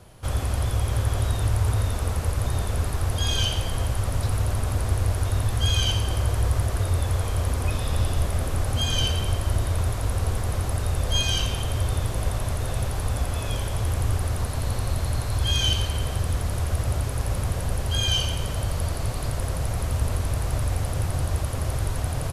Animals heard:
Blue Jay